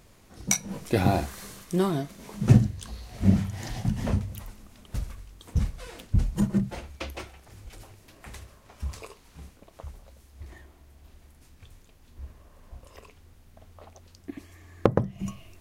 Breakfast soundscape
A recording of a breakfast setup. It is quite overdone, so that there should be way more than enough of all the sounds i tried to capture. I am sorry for the format.